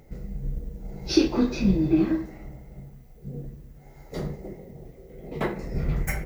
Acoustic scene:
elevator